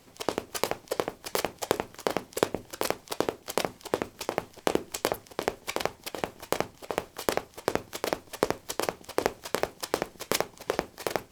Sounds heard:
run